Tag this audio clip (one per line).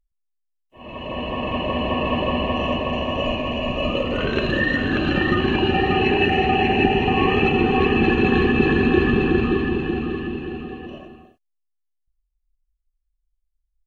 fx
singing
stone